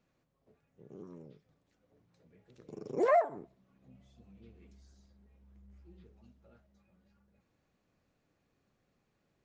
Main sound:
dog bark